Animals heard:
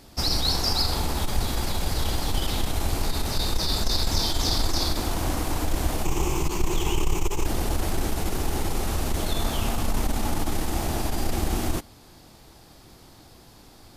Blue-headed Vireo, Common Yellowthroat, Ovenbird